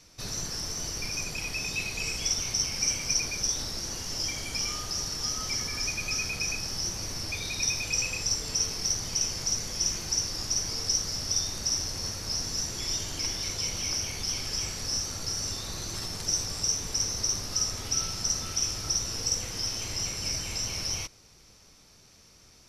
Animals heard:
Black-billed Thrush, Piratic Flycatcher, Undulated Tinamou, White-winged Becard, unidentified bird